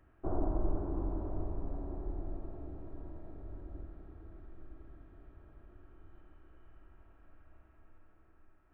Spooky Surge 2
This is another kind of spooky scary surge that was made with FL.
Spooky, Dark, Train-Station, Electrified, Scary, Surge, 2x-Long